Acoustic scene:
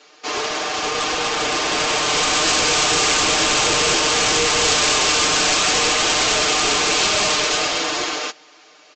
residential area